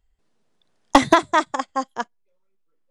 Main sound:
laughter